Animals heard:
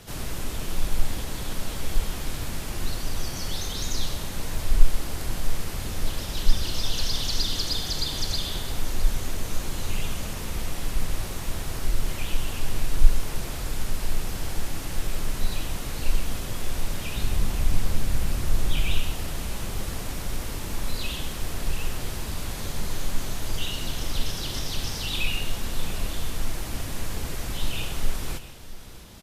Black-and-white Warbler, Chestnut-sided Warbler, Eastern Wood pewee, Ovenbird, Red-eyed Vireo